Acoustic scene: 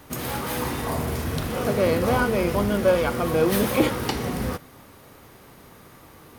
restaurant